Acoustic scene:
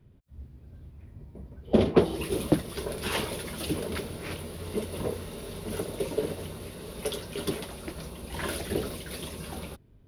kitchen